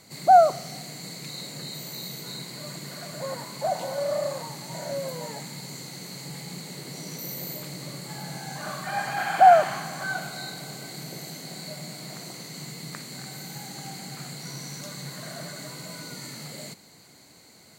Recorded in Chiangmai. Sound Devices 664, two Sanken CS-3e (cardioid) in ORTF. Some unknown bird (seems like cuckoo), cicadas.
ambience, ambient, atmosphere, cicada, cuckoo, field-recording, rooster, thailand